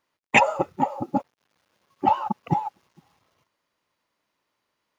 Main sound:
cough